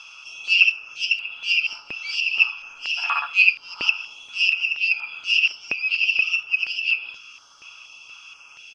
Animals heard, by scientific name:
Dendropsophus minutus, Dendropsophus nanus, Phyllomedusa sauvagii, Pithecopus azureus, Scinax fuscovarius